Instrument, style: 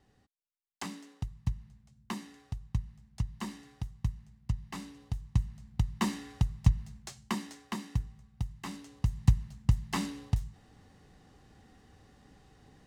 drum kit, rock